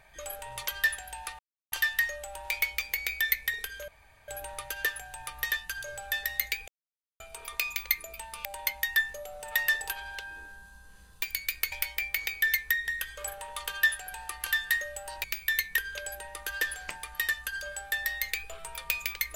music of musicbox für elise